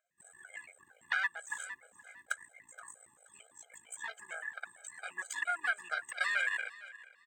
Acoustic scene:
car